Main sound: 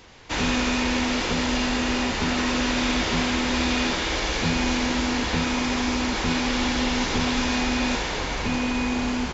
slide rail